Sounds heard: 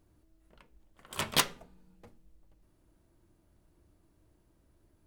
microwave oven, domestic sounds and home sounds